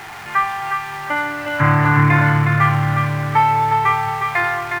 pianomotive (piano only)
A calm piano musical motive that can be used as a soundtrack. This version contains piano only.